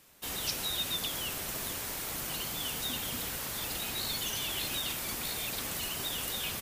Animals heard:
Green-winged Pytilia, Red-backed Scrub-Robin